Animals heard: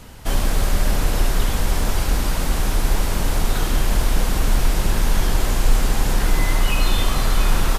Hermit Thrush, Red-winged Blackbird